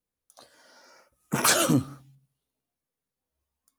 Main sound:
sneeze